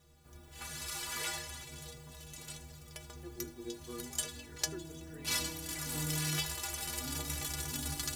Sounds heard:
crackle, fire